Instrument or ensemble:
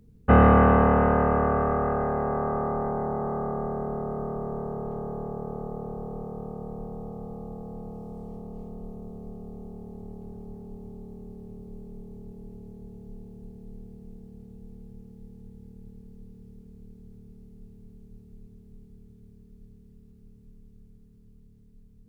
grand piano